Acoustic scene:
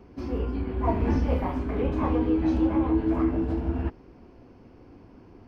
subway